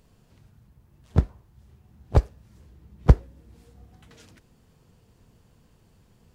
Hit Punch Golpes fuertes
Hitting lots of clothes